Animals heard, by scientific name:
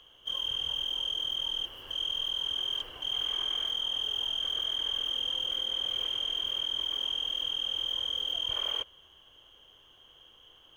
Oecanthus dulcisonans